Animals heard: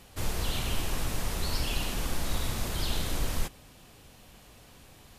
Red-eyed Vireo